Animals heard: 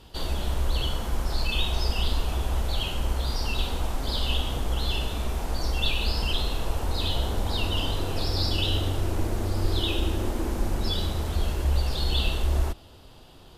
Red-eyed Vireo